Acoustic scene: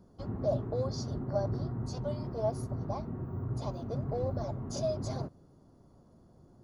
car